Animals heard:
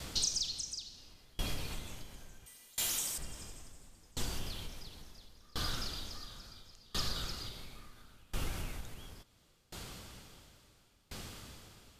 American Crow, Ovenbird, Red-eyed Vireo, Rose-breasted Grosbeak, Tennessee Warbler, Wood Thrush